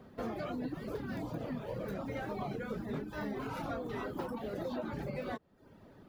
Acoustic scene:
restaurant